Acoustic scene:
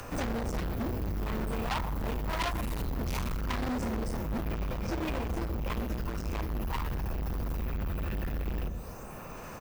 bus